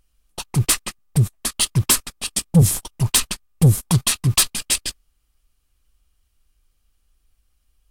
Beat box 98BPM 02 mono
A lofi beatbox percussion loop at 98 BPM.
89BMP, 98-BPM, beatboxing, drums, lofi, loop, mono, percussion, rhythm